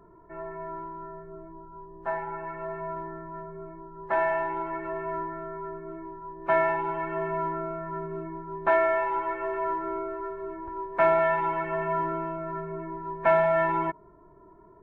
Here is a swinging Flemish bell. This bell can be used to call people to church, or for anything else. Hope you enjoy.
Bells, Carillon, Church